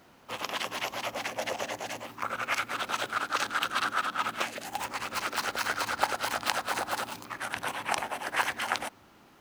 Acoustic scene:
restroom